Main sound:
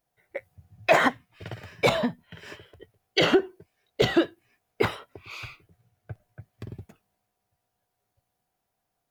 cough